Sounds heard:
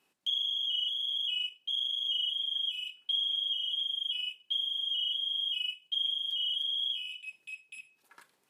alarm